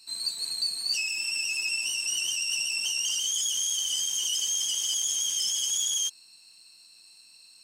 Tea kettle coming to full boil whistle, used it for background kitchen sound.